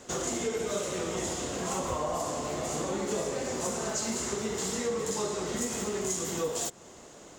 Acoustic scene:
subway station